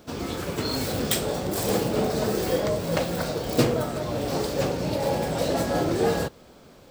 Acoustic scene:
crowded indoor